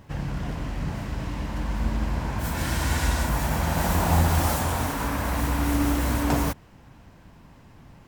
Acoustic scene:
street